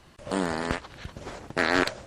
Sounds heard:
fart